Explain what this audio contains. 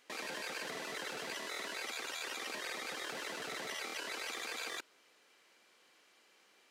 noise krazy synth riff
This krazy sound is made by LMMS only.
(osc-square, random arppeggiator play)
LMMS, noise, riff, TripleOSC